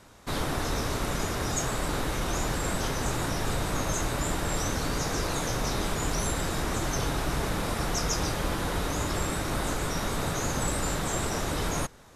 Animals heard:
Steely-vented Hummingbird